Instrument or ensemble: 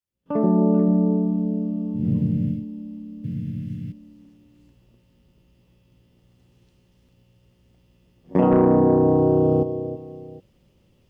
electric guitar